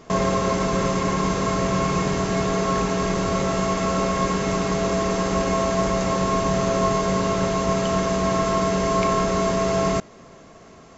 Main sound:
pump